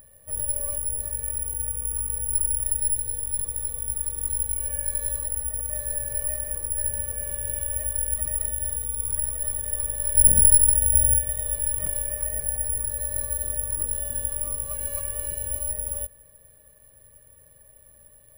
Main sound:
mosquito